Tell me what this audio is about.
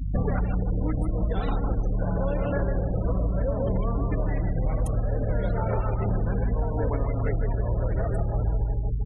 Festival Crowd 04
Festival Crowd LOOP 2/2. Recorded at the O2 Wireless Festival in Leeds
2006. Recorded with the Microtrack 2496 recorder.